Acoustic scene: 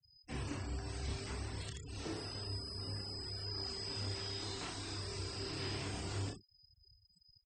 elevator